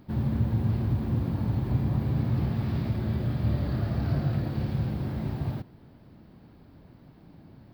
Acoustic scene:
car